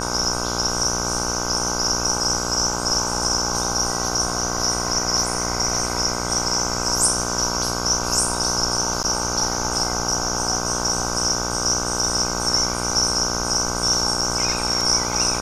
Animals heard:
Black-faced Antthrush, Green Ibis, unidentified bird